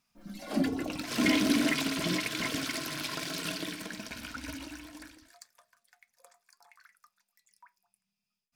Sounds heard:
toilet flush, water, domestic sounds and home sounds